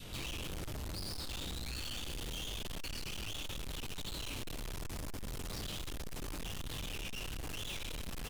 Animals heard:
Eastern Wood pewee, Red-eyed Vireo, Scarlet Tanager